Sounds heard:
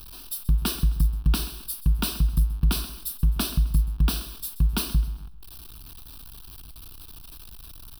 snare drum, drum, percussion, musical instrument, music